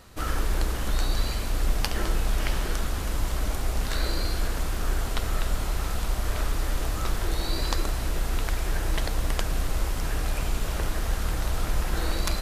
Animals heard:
American Crow, Hermit Thrush